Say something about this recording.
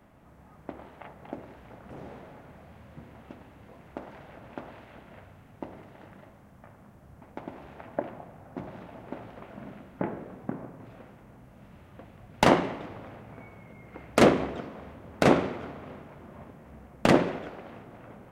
FR.CTC.05.fireworks.1
loud, barking, dog, mzr50, sound, ecm907, field-recording, noise, bark, fireworks, explosion